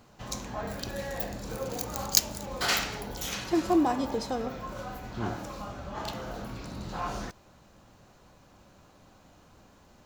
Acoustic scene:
restaurant